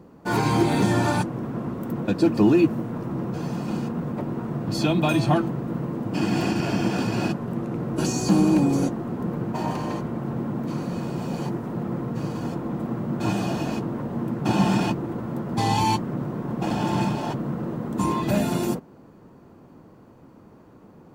Radio Dial Tuning
Tuning my radio dial while driving. February 22, 3:00 PM.
Car, Channels, Dial, Driving, Field-Recording, Flipping, FM, Interior, Listen, Music, Noise, Radio, Station, Tune, Tuning